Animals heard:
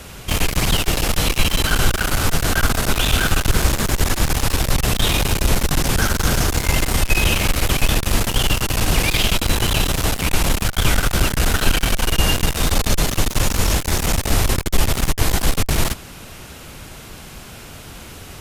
American Crow, Black-throated Green Warbler, Blackburnian Warbler, Hermit Thrush, Red-eyed Vireo, Scarlet Tanager